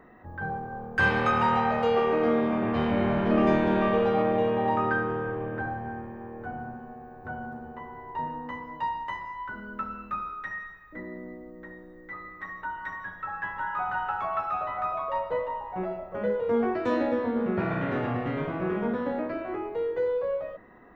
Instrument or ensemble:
solo piano